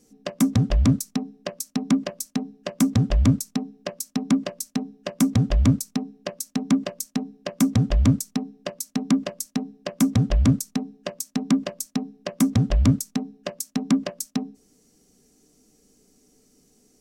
tabla - 100bpm
Tabla/Conga beat at 100bpm. Four bars. Created in Reason 2.5: generated in Redrum, so there isn't much feel, but combined with other percussion in this pack works sweetly.